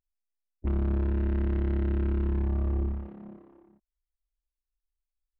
Custom Reaper Horn
Credits to Kendog88 for the base sound.
I found their sound while searching for reaper-like sound effects on here, and the sound they made resembled that of the Mass Effect reaper, so I decided to overlay some distortion and put a wave filter over the sound, to give it a vibrating feel. Enjoy
Alien, Futuristic, Horn, Improvisation, kendog88, Machine, Mass-effect, Reaper, Sci-Fi